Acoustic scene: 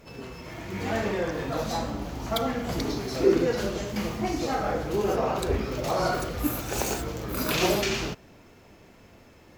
restaurant